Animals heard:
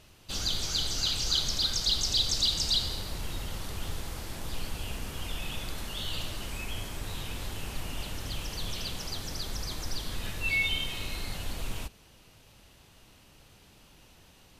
American Crow, Ovenbird, Red-eyed Vireo, Scarlet Tanager, Wood Thrush